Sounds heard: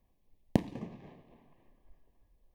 fireworks, explosion